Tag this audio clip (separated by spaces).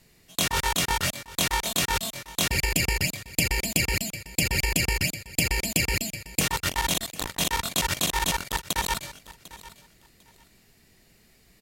glitch loop sequence rhythmic